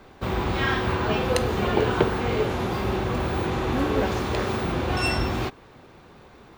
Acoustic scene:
restaurant